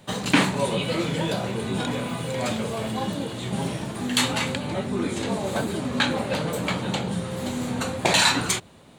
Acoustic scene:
restaurant